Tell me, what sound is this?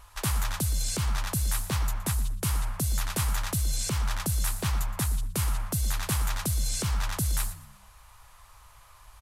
Drum loop 5
Tempo is 82(or 164). Used these in a personal project. Made with CausticOSX.